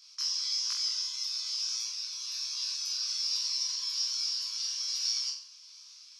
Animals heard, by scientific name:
Thopha saccata